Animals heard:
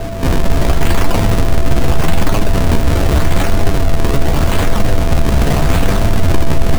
Black-throated Green Warbler, Golden-crowned Kinglet